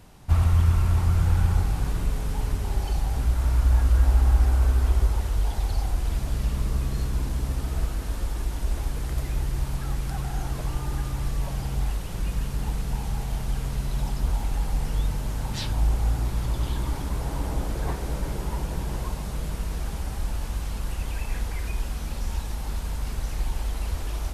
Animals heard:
Northern Puffback